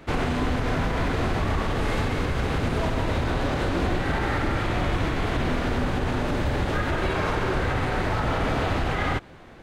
Mall, Distant Music
People move through a shopping mall, with soft pop music playing overhead.
ambience, mall, music, people, shopping